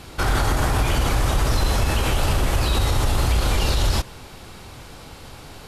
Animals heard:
Gray Catbird, Ovenbird